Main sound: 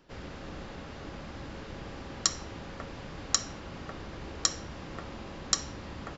valve